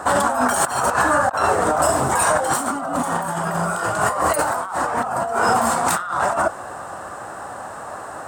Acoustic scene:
restaurant